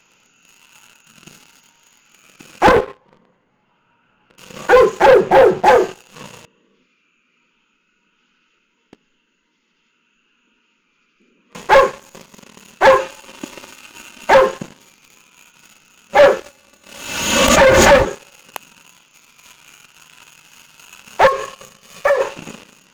Golden Retriever "Bud" barks at nighttime fireworks
My Golden Retriever Bud, barks at fireworks on the 4th of July, 2015 (about 10:45pm).
Recorded in Southeast U.S.